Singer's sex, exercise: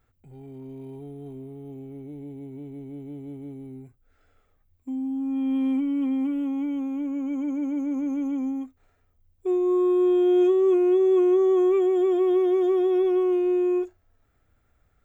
male, long tones